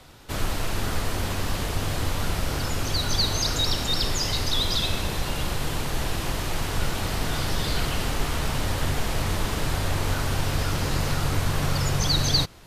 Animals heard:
Hermit Thrush, Indigo Bunting, Mourning Warbler